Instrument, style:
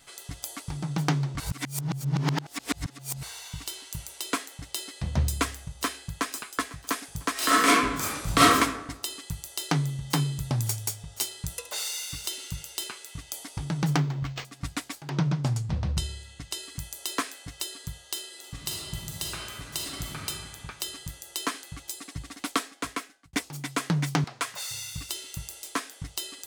drum kit, latin